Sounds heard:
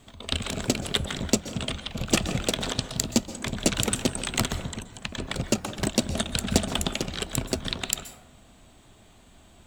computer keyboard, keyboard (musical), musical instrument, music, typing, domestic sounds and home sounds